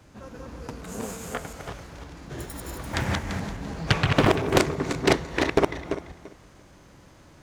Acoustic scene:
restaurant